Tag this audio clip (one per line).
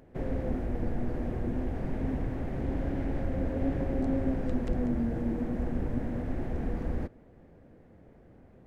field-recording
nature
storm
gale
night
wind
scary